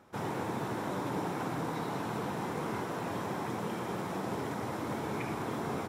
Spring Evening Ambience
Recording of local surroundings on a Zoom H4n